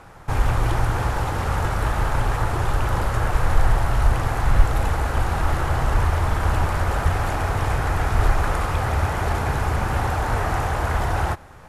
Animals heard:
Northern Cardinal